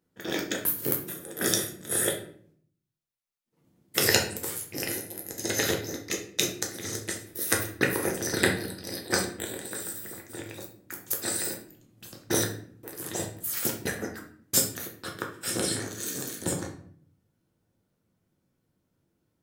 The sound take is mono despite the stereo file.
I wanted it to sound cartoonish